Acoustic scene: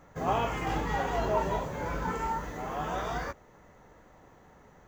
residential area